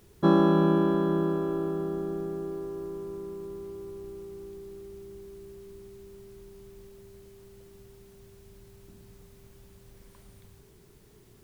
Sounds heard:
strum, guitar, plucked string instrument, musical instrument, music